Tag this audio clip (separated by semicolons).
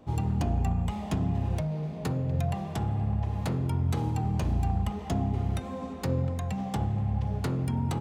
magical; Game